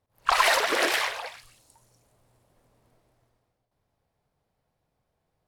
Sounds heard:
water, splash and splatter, liquid